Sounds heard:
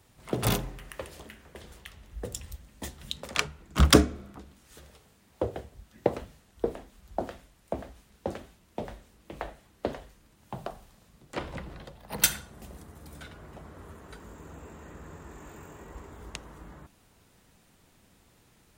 door open close, footsteps, window open close